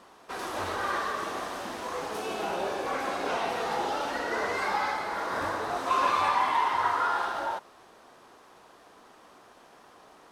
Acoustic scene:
crowded indoor